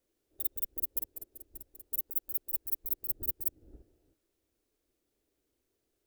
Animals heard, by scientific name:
Sepiana sepium